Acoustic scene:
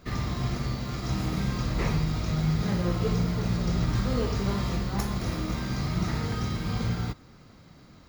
cafe